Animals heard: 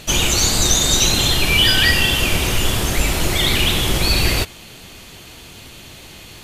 Black-and-white Warbler, Blackburnian Warbler, Eastern Wood pewee, Red-eyed Vireo, Rose-breasted Grosbeak, Veery, Wood Thrush